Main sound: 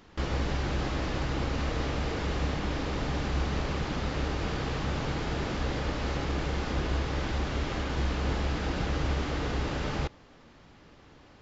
fan